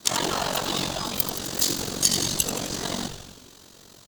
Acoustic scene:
restaurant